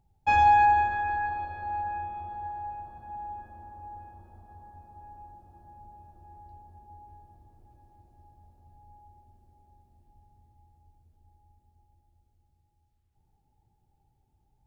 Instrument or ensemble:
grand piano